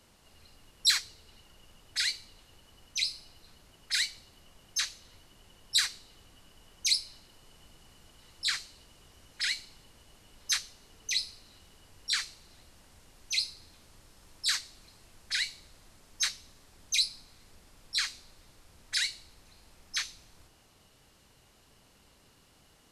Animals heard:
Black-headed Saltator